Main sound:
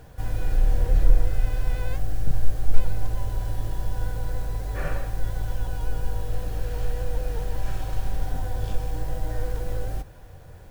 mosquito